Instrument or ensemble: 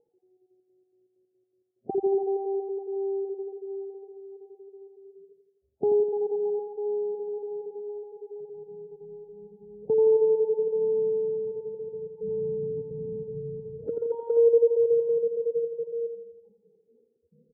electric guitar